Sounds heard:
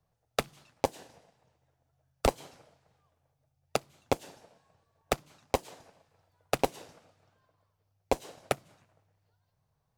fireworks, explosion